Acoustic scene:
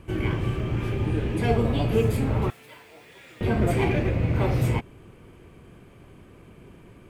subway